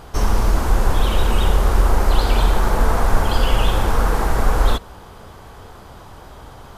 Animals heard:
Red-eyed Vireo